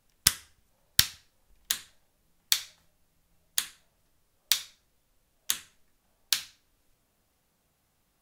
Wall mounted light switch recorded with a Samson C15 into Protools.
domestic, light, switch